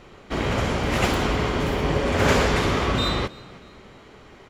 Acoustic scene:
subway station